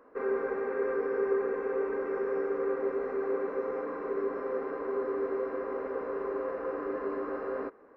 LAYERS 008 - MegaDrone PadScape - F6
LAYERS 008 - MegaDrone PadScape is an extensive multisample package containing 97 samples covering C0 till C8. The key name is included in the sample name. The sound of MegaDrone PadScape is already in the name: a long (over 2 minutes!) slowly evolving ambient drone pad that can be played as a PAD sound in your favourite sampler. It was created using NI Kontakt 3 within Cubase and a lot of convolution (Voxengo's Pristine Space is my favourite) as well as some reverb from u-he: Uhbik-A.
DEDICATED to XAVIER SERRA! HAPPY BIRTHDAY!
ambient, artificial, drone, evolving, multisample, pad, soundscape